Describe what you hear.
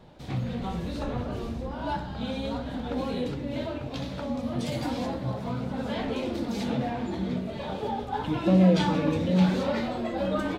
Classroom Ambience (before class)
Ambient from a classroom where people are still not in their seat, it was before class at 3 PM. Recorded with Rode Videomic Pro.
ambiance, ambience, ambient, atmosphere, background, class, classroom, college, field-recording, general-noise, murmuring, school, soundscape, students, white-noise